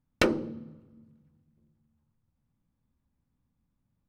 One of a pack of sounds, recorded in an abandoned industrial complex.
Recorded with a Zoom H2.